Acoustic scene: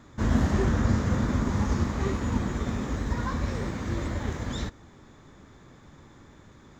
residential area